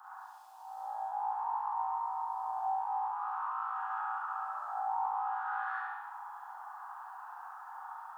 bass swell long 01 16bitmono 154bpm
This is a sample of me playing my 1976 Fender Jazz bass through a bunch of analog pedals.